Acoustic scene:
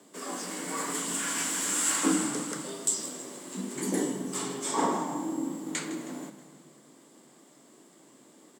elevator